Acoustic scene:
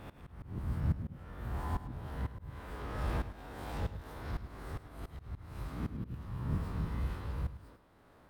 residential area